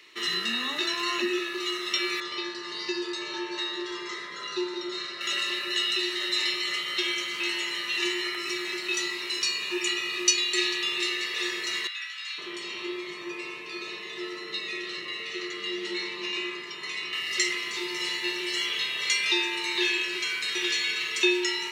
Cows grazing in the pasture, June 2017, Auvergne, France
cowbells, Field-recording